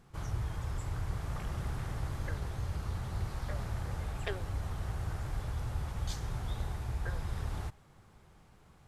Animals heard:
Gray Catbird